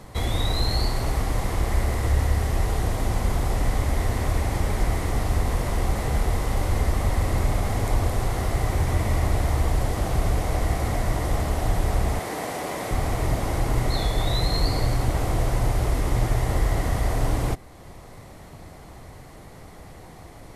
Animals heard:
Eastern Wood-Pewee